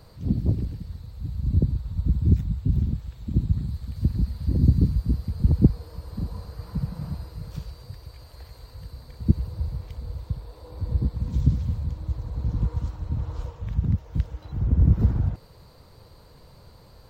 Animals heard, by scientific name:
Neocicada hieroglyphica